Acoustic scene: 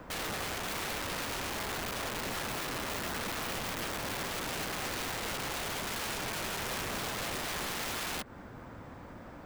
residential area